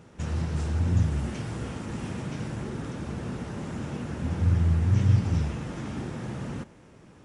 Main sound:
wind